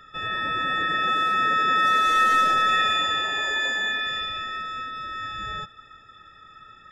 How else are going to warn your characters about their imminent abduction?
alien-sound-effects, Film, Ambiance, Artificial, Alien, Space